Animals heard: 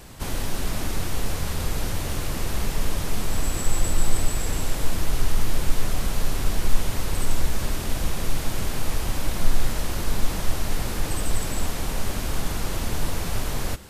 Blackpoll Warbler, Golden-crowned Kinglet